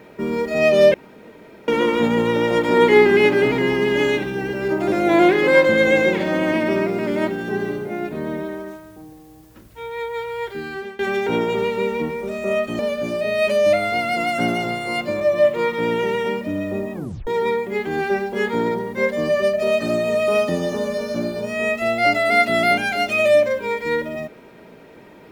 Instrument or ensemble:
accompanied violin